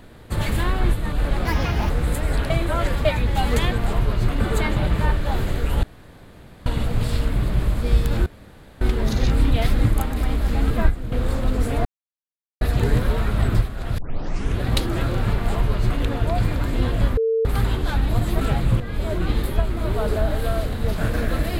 St James Park - Changing of the guard at Buckingham Palace
ambiance, ambience, ambient, atmosphere, background-sound, city, field-recording, general-noise, london, soundscape